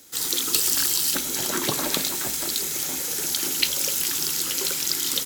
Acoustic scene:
restroom